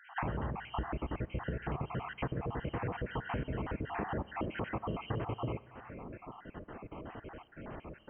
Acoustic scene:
residential area